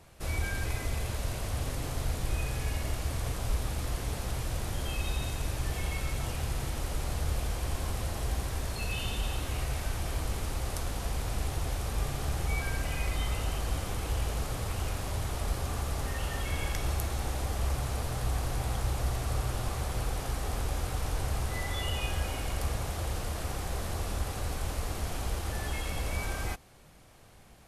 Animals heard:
Wood Thrush